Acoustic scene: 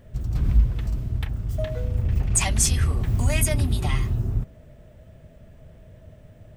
car